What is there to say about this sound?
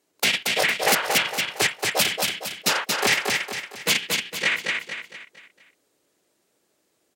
multi punch
this Wave has 11 or more hits
11, fast, punches, slow